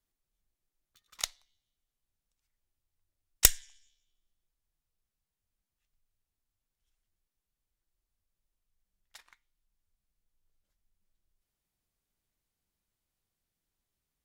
S&W M&P®9 M2.0™ handling (actual: room)
This is the M&P®9 M2.0™ (Military and Police) from Smith & Wesson, it's a recent updated 2017 pistol from the same company that made the famous .44 revolver from "Dirty Harry". Now they make lighter 9mm polyer striker fire handguns (as in no hammer to cock back) that a lot of people use including some US police departments, LAPD (phasing out), DEA; even champion world class shooter Jerry Miculek uses a slightly modified variant. It's also a popular choice for personal protection among other boring regular people.
These sounds are recorded differently from other offerings: echo room style. I think there's enough gun handling sounds recorded in a crystal clear sound booth. Not all gun fights are clean and outdoors. Sometimes you're doing a short film action sequence inside a tight house that usually has some reverb and your slide releases and reloads with no echo as you hear people yelling down hallways, it can sound out of place.
reload, tactical, wesson, polymer, smith, handgun, magazine, gun, cock, reverb, room, smith-and-wesson, pistol, weapon